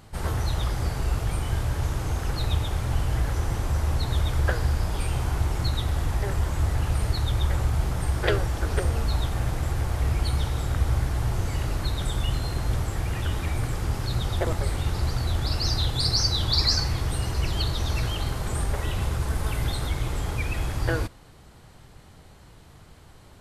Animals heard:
American Goldfinch, Common Yellowthroat, Gray Catbird, unidentified bird